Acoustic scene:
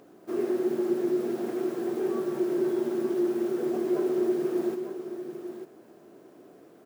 subway